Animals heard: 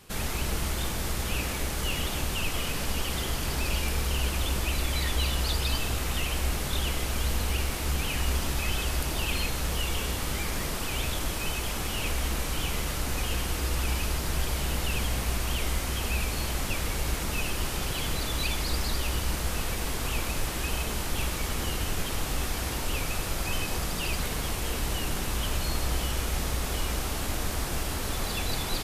American Robin, Dark-eyed Junco, Townsend's Solitaire, Yellow-rumped Warbler